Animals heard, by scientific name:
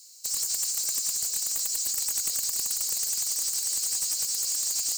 Saga hellenica